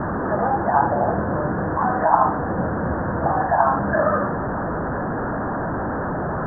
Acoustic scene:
subway